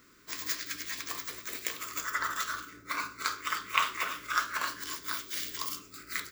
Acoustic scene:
restroom